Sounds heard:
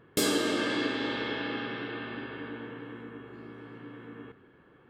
crash cymbal, cymbal, percussion, musical instrument, music